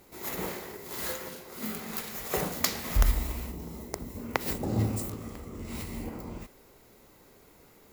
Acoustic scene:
elevator